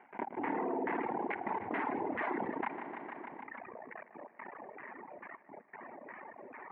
THE REAL VIRUS 03 - HYPER ANALOG SAW WITH CHORUS AND COMB FILTERING - C1
Two hyper saw oscillators with some high pass & low pass filtering, heavy analog settings, some delay, chorus and comb filtering. The result is a very useful lead sound. All done on my Virus TI. Sequencing done within Cubase 5, audio editing within Wavelab 6.
lead, multisample, saw